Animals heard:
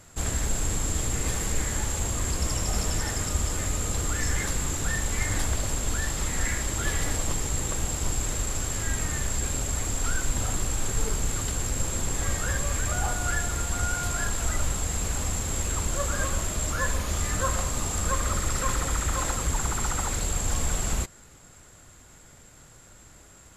Gray-headed Chachalaca, Hoffmann's Woodpecker, Long-tailed Manakin, Tropical Kingbird